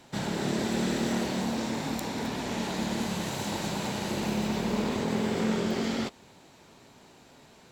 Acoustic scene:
street